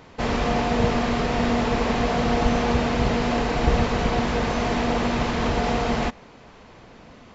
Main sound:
fan